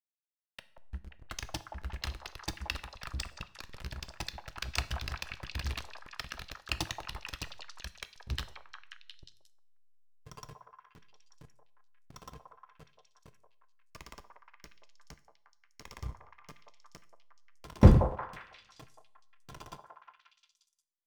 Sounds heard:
keyboard typing, phone ringing, wardrobe drawer open close